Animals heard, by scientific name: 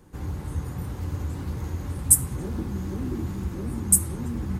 Microcentrum rhombifolium